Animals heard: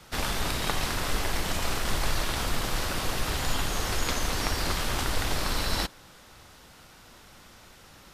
Brown Creeper, Eastern Wood pewee, Pine Warbler